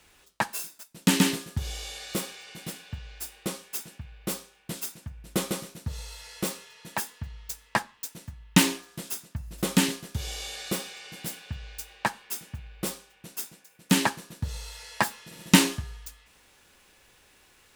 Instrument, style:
drum kit, funk